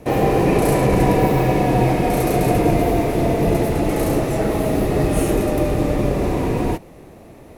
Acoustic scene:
subway station